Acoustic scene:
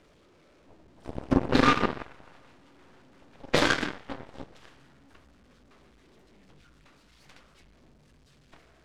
elevator